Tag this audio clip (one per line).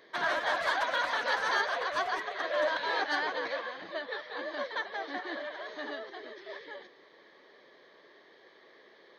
crowd
laughing
walla